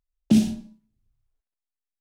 Fat Snare of GOD high tune 021
Fatter version of the snare. This is a mix of various snares. Type of sample: Realistic
drum, god, fat, tune, snare, realistic, high